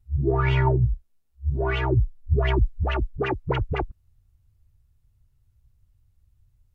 A thick, rich, chorused bass tone with accelerating filter cutoff modulation from an original analog Korg Polysix synth.